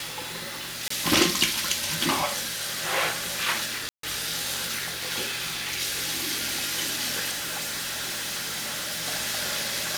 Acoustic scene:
restroom